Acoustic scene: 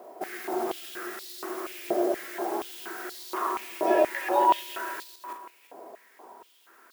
subway